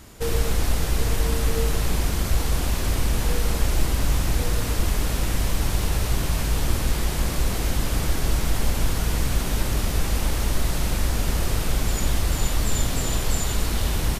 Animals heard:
Golden-crowned Kinglet, Mourning Dove, Ovenbird